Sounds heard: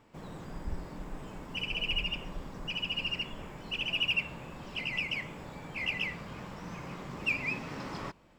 traffic noise and roadway noise, bird, wild animals, animal, motor vehicle (road), vehicle